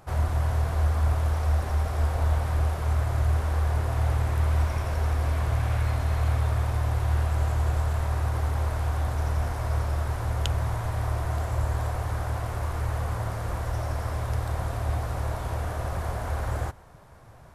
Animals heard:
Black-capped Chickadee